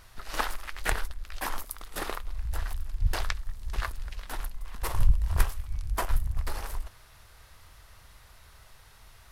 Footsteps, Stones, A
Raw audio of footsteps on a stone-filled driveway.
An example of how you might credit is by putting this in the description/credits:
The sound was recorded using a "H1 Zoom recorder" on 24th April 2016.